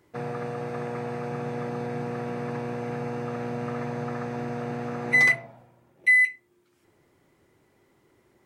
microwave;brrr
buttons, everyday, microwave, power